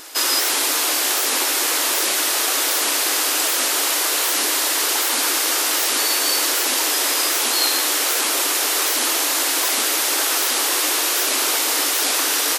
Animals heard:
Black-throated Green Warbler, Hermit Thrush